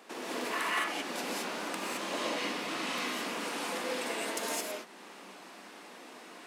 20211013 PlGerhard Traffic Nature Humans Quiet
Urban Ambience Recording at Pl. Robert Gerhard, by Centre Civic Bon Pastor, Barcelona, October 2021. Using a Zoom H-1 Recorder.